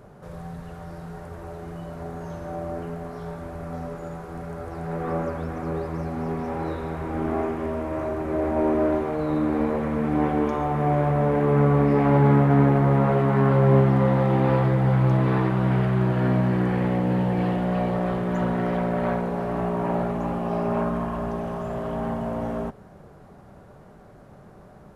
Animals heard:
American Goldfinch